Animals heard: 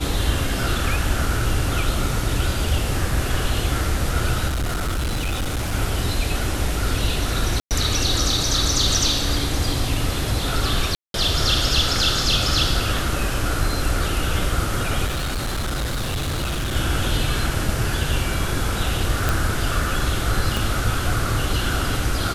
American Crow, Ovenbird, Red-eyed Vireo